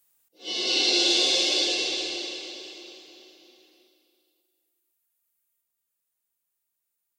Orchestral Cymbals 2
Just made crashes sound more like an orchestral assembly with mixing crashes and reverb. Its all free enjoy.
FREE
assembly, Crash, Cymbal, Cymbals, Drumming, Drums, Orchestral, Theatrical